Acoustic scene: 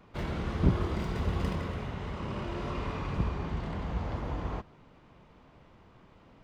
residential area